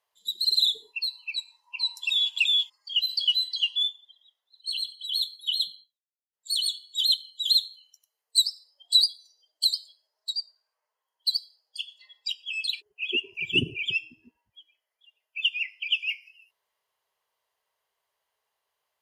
A clean recording of a single bird with a delightful song chirping. An occasional other bird or two joins in. Also a morning dove can be heard softly once or twice.